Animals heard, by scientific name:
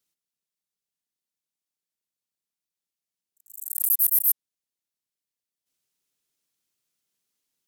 Callicrania ramburii